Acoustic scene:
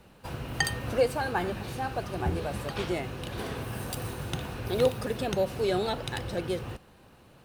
restaurant